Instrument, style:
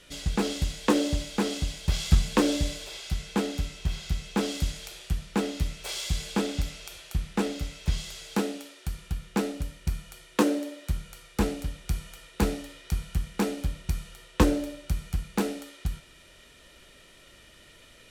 drum kit, rock